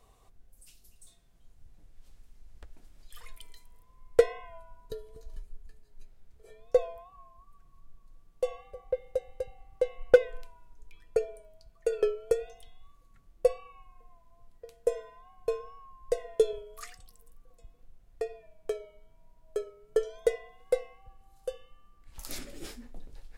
While washing up my kitchen objects I discovered this interesting effect I've been always smiling at. Put some water into a boiling pan and move it while u tickle it with some hard object.
So funny.